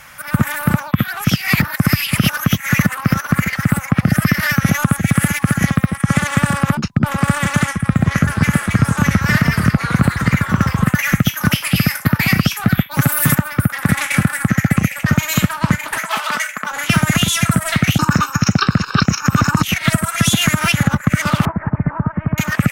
novasound200beedances
You listen to what is called a bee dance. When a bee has found flowers that hold abundantly of nectar, it returns to the bee hut with good news. The lucky bee starts dancing i.e. takes small steps and vibrates the wings. The other workers hear the noise and want to know what the cousin got to tell. By touching the Messenger with their antennas and listening to the vibrational 'song' they get information so detailed that they can fly kilometer or two and land exactly where the first be had done the discovery. The taping illustrates the stepping bee dance and the babbling illustrates the transfer of data.
dance, bees, Buzz, vibrate